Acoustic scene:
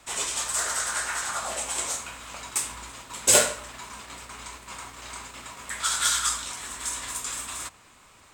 restroom